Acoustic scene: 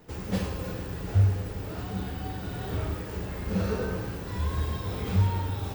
cafe